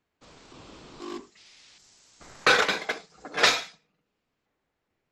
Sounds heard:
coffee machine, cutlery dishes, running water